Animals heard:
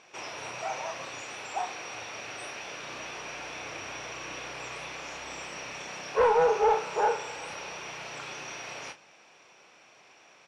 Andean Emerald